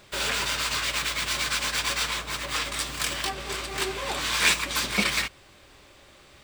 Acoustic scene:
kitchen